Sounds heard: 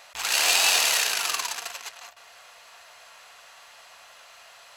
sawing, tools